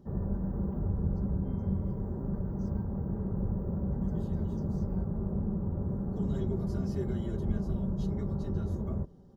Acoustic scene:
car